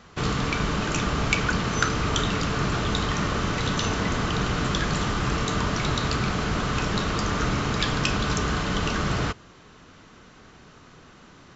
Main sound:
pump